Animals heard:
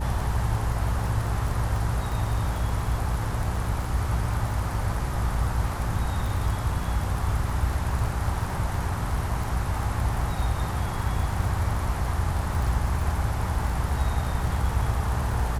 Black-capped Chickadee